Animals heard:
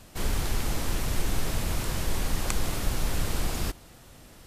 Black-throated Green Warbler